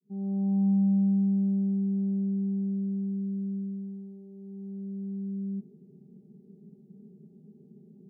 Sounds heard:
bass guitar, guitar, plucked string instrument, musical instrument, music